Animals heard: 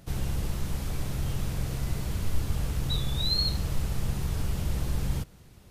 Eastern Wood pewee